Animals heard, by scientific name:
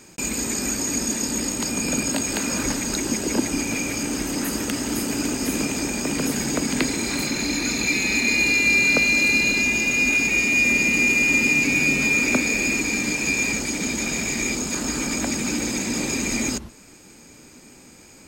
Quesada gigas